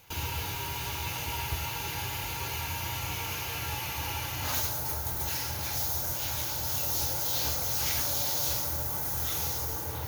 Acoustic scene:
restroom